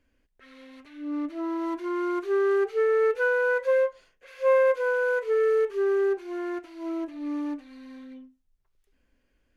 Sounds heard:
wind instrument and woodwind instrument, musical instrument, music